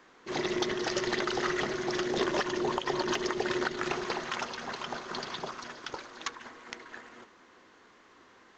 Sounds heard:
engine